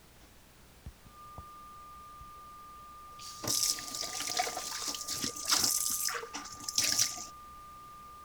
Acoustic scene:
kitchen